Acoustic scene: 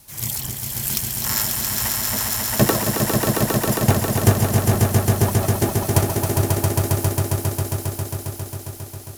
kitchen